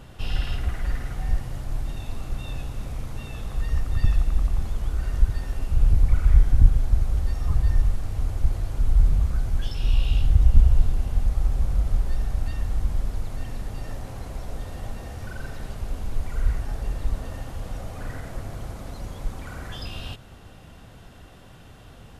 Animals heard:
Blue Jay, Red-bellied Woodpecker, Red-winged Blackbird, unidentified bird